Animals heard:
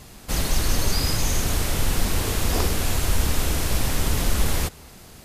Black-throated Green Warbler, Nashville Warbler